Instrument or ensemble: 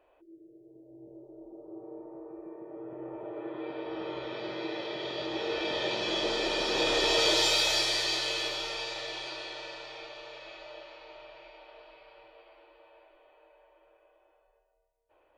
suspended cymbal